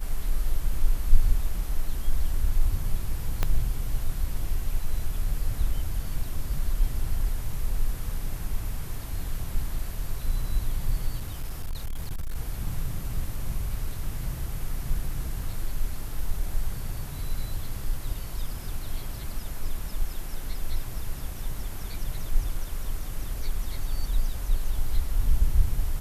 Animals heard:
American Pipit, Gray-crowned Rosy-Finch, Rock Wren, White-crowned Sparrow